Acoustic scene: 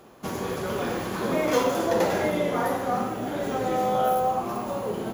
cafe